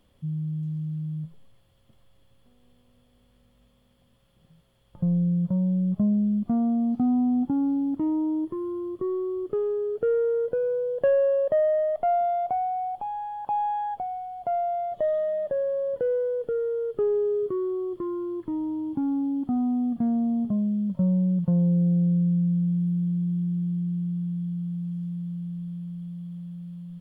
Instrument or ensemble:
electric guitar